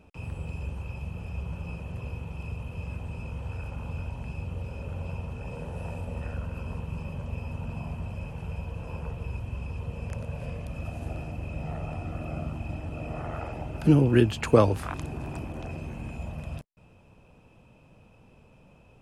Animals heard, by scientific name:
Oecanthus fultoni